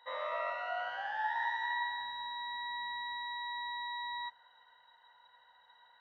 Futuristic Alarm3
Have you ever gone looking for that perfect siren? That one that will certainly spell doom for the characters in your movie. Only to find nothing to your taste? Well have no fear! Because the Doomsday Sirens Pack is here!
Created using several sound clips, and edited using Mixcraft 5. Created on 9/10/16
Siren, Alarm, Alert, Emergency